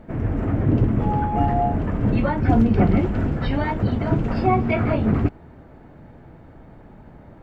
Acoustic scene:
bus